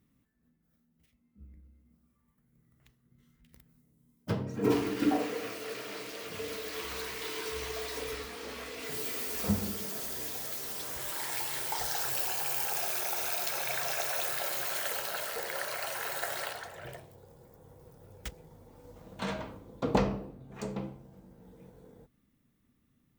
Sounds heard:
running water, toilet flushing, window open close